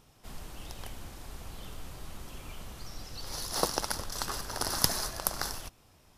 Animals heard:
Chestnut-sided Warbler, Red-eyed Vireo